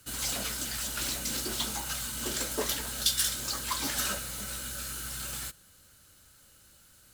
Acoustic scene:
kitchen